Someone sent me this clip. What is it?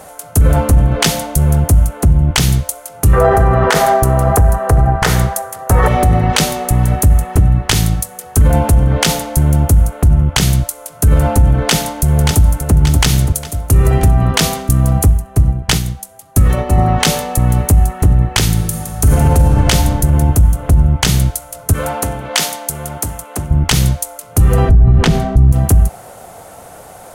Rap loops 001 simple mix 2 long loop 90 bpm
loop, piano, 90bpm, loops, 90, drums, rap, hiphop, beat, hip, hop, drum, bass, bpm